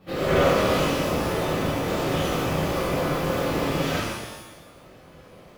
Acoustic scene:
restroom